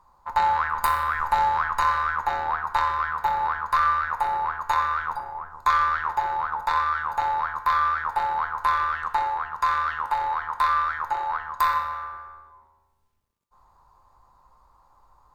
Jaws Harp- Short phrase
A short phrase of a jaws harp being played for a kind of western sound. Recorded with a behringer C2 pencil condenser into an m-audio projectmix i/o interface. Very little processing, just topped and tailed.
Jaws, silly, cartoon, cowboys, western, harp